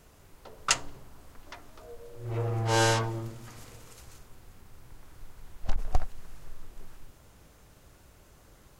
old hinged metal door
An old metal door opening and closing. Handle sounds and squeaking hinges. Recorded with a Tascam DR-1 with its own stereo mic.